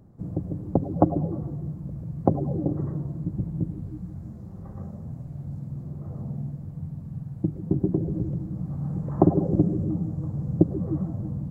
GGB A0221 suspender NE17SW
Contact mic recording of the Golden Gate Bridge in San Francisco, CA, USA at the northeast approach, suspender #17. Recorded October 18, 2009 using a Sony PCM-D50 recorder with Schertler DYN-E-SET wired mic.
Sony-PCM-D50, DYN-E-SET, bridge, wikiGong, field-recording, Schertler, steel, metal, Golden-Gate-Bridge, contact-mic, contact, microphone, contact-microphone, cable